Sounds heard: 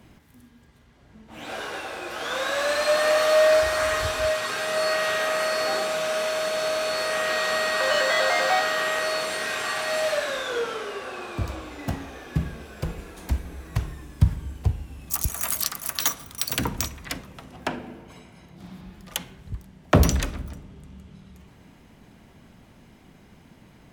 bell ringing, door open close, footsteps, keychain, vacuum cleaner